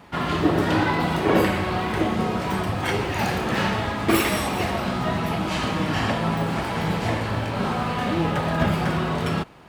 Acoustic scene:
restaurant